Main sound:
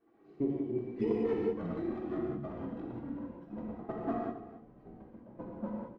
laughter